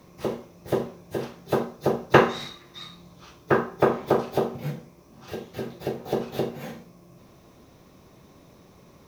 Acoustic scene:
kitchen